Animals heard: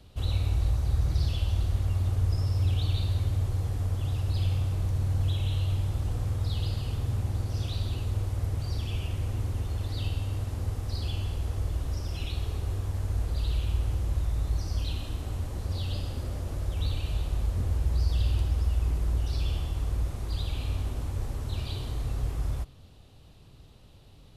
Red-eyed Vireo